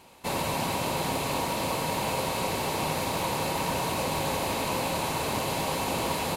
hand dryer
hand drying machine in a bathroom